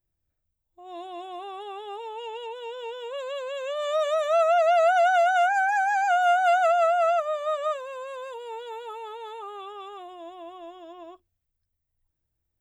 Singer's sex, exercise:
female, scales